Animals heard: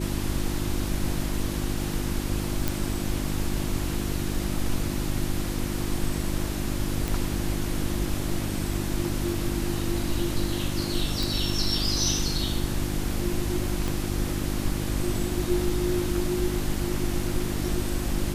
Black-throated Green Warbler, Ovenbird